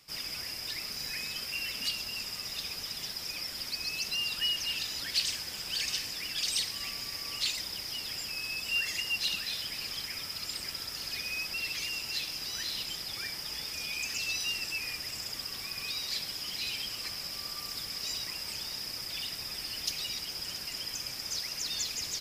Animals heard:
Dideric Cuckoo, Gray-backed Camaroptera, White-browed Sparrow-Weaver